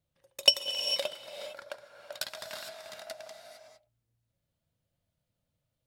Ice Into Martini Shaker FF290
Slowly dropping ice into martini shaker, ice hitting metal, ice cubes hitting one by one
dropping, ice, martini, shake, Slowly